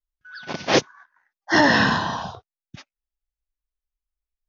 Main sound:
sigh